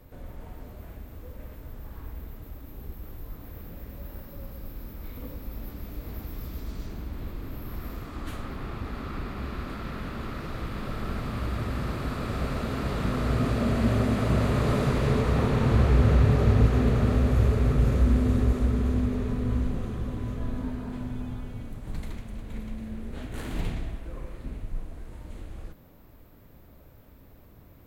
Tramway underground
Down at the tubestation at midnight... well, in Hannover/Germany the tramway goes underground in the city center. This clip was recorded on the 06.12.2005 at Aegi station,using the Soundman OKM II and a Sharp IM-DR 420 MD recorder. The tram arrives and leaves shortly after with not so many people about.
binaural, field-recording, tram, underground